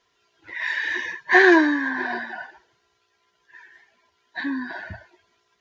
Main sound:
sigh